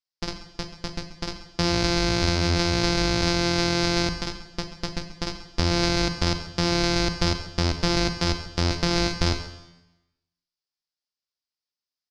A loopable 8bit nes-soundfonted(?)